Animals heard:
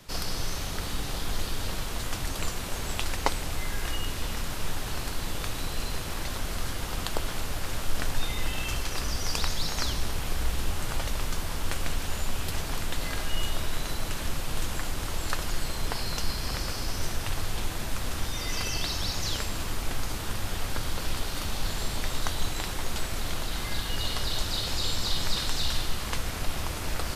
Black-throated Blue Warbler, Blackburnian Warbler, Cedar Waxwing, Chestnut-sided Warbler, Eastern Wood pewee, Ovenbird, Wood Thrush